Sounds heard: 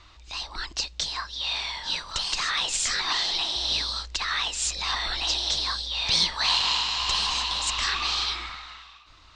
whispering, speech, human voice